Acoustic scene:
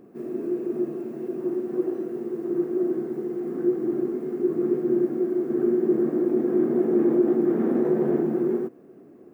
subway